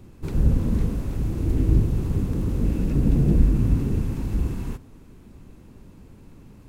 Binaural recording of thunder rolling around hills. Panasonic mics to MD walkman.